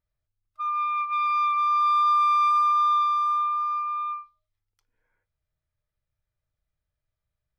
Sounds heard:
wind instrument and woodwind instrument, musical instrument, music